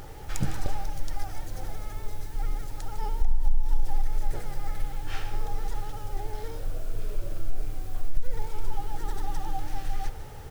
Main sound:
mosquito